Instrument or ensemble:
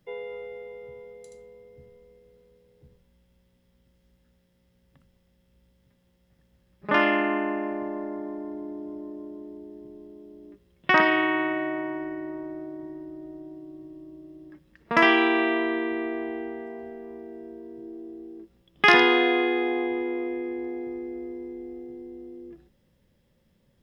electric guitar